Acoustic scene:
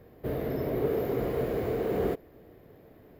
subway